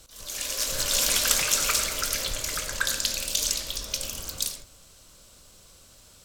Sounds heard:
sink (filling or washing), domestic sounds and home sounds